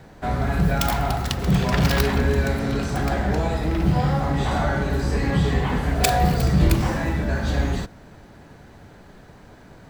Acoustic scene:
restaurant